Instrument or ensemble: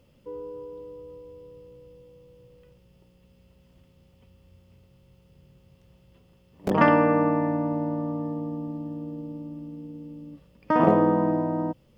electric guitar